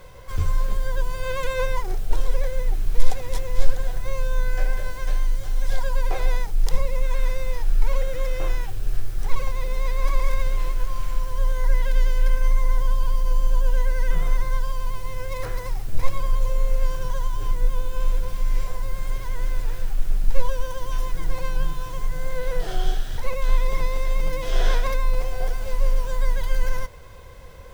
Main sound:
mosquito